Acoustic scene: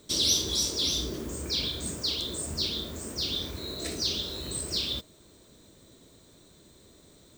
park